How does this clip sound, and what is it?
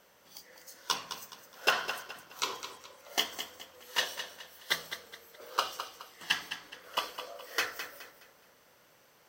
pasos subiendo escaleras
sonido pasos escalera grabado en casa
escalera, principal